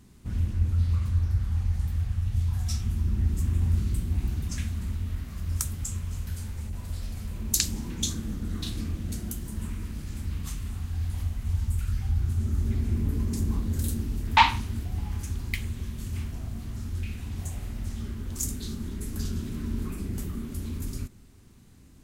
This is a mix of audio I put together to create some cave ambiance. It features a low rumble and wind along with the echos of running and dripping water.